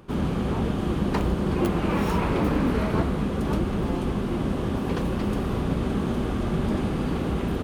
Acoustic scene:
subway